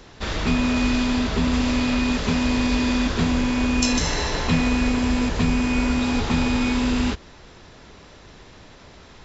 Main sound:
slide rail